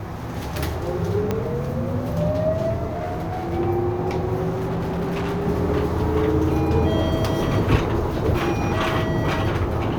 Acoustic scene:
bus